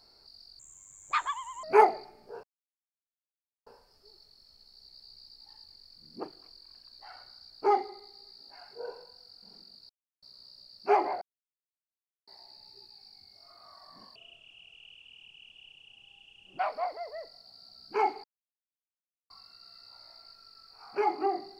Atmosphere with crickets and dogs at night (rural land)
Atmosphere with crickets and dogs at night. Rural land, without any machine sounds. Mono sound, registered with microphone Sennheiser ME66 on boompole and recorder Tascam HD-P2. Brazil, october, 2013.
ambiance, ambience, ambient, atmos, atmosphere, background, brazil, cinema, cricket, dog, field, film, land, mono, night, recording, rural